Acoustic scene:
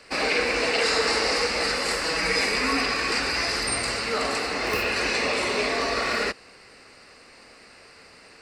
subway station